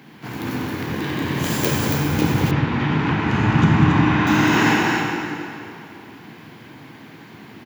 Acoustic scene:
street